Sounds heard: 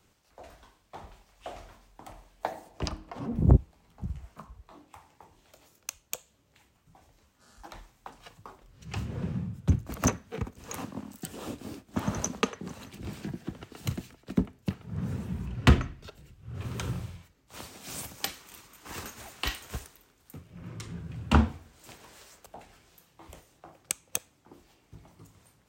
door open close, footsteps, light switch, wardrobe drawer open close